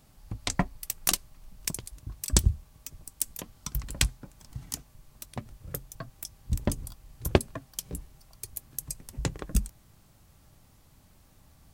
Moving a wrinkled sheet of aluminium paper. // Moviendo una hoja de papel de aluminio arrugado.